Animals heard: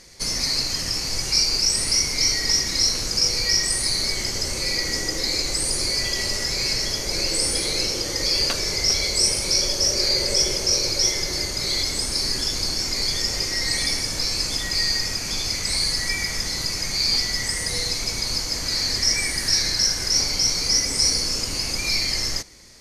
Amazonian Barred-Woodcreeper, Gray Antwren, Little Tinamou, Spot-winged Antshrike, unidentified bird